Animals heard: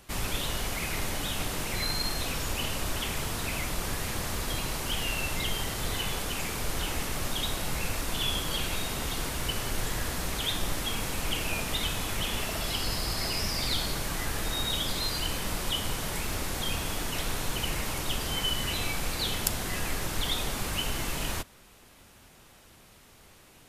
Black-headed Grosbeak, Hermit Thrush, Orange-crowned Warbler